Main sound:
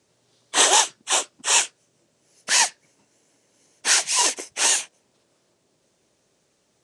sniff